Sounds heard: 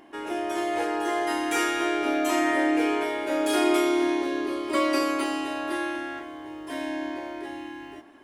harp, musical instrument, music